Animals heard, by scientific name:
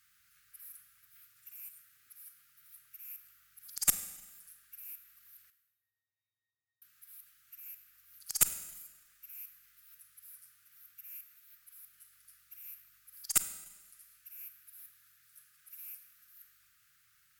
Parasteropleurus perezii